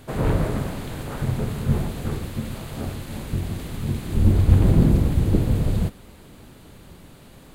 Singapore thunderstorm (binaural)
Binaural recording of a thunderstorm in Singapore on 5 September 2006.